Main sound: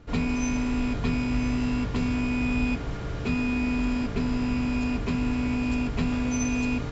slide rail